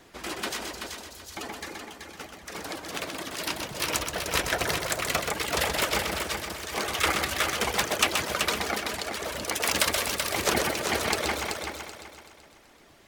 As part of some location sound recording for a sci-fi film we rcorded a load of corrugated iron being shaken.
alex-boyesen, boyesen, corrugated-iron-sheet, digital-mixes, earthquake, metal, metal-rattle, metal-shake, metal-sheet, rattle, shaking, waggle